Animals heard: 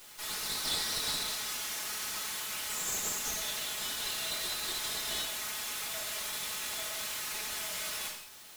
Black-capped Chickadee, Chestnut-sided Warbler, Ovenbird, Wood Thrush, Yellow-billed Cuckoo